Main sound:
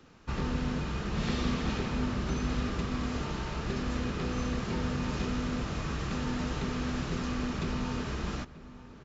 slide rail